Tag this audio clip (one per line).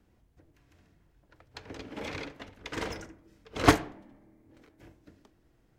valve
spring
extend
industrial
mechanism
trap
woodworking
loaded
clack
furniture
mechanical
click
contraption
steampunk
conception
object
curious
spring-loaded
click-clack